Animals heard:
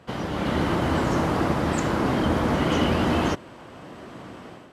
Crimson-fronted Parakeet